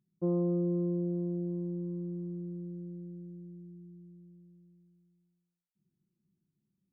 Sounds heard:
bass guitar, guitar, plucked string instrument, musical instrument, music